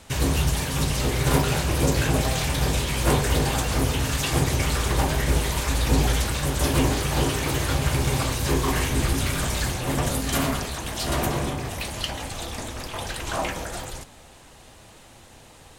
water drain from large metal sink gurgle pipe
drain, from, gurgle, large, metal, pipe, sink, water